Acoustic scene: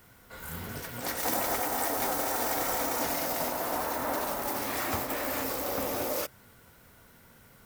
restroom